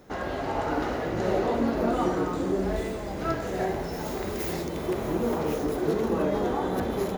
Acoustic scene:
crowded indoor